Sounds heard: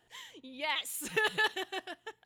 laughter, human voice